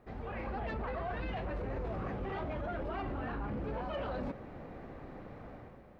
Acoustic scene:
street